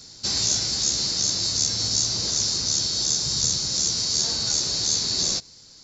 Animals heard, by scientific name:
Megatibicen pronotalis